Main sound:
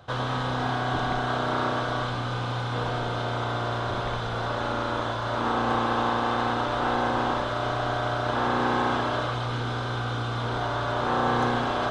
car